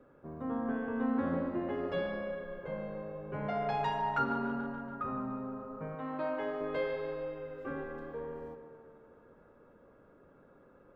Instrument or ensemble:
solo piano